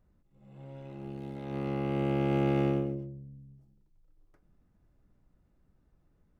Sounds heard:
bowed string instrument, musical instrument, music